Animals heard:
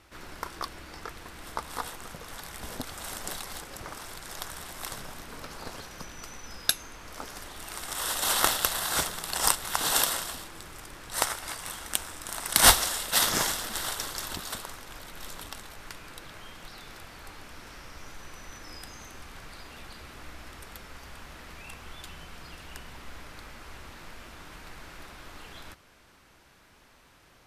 Black-throated Green Warbler, Red-eyed Vireo, Swainson's Thrush